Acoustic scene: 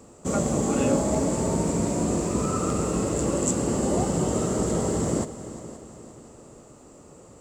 subway